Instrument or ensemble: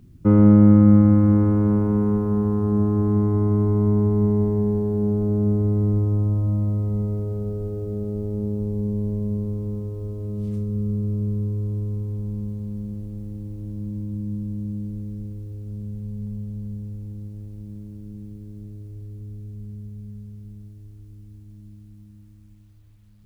grand piano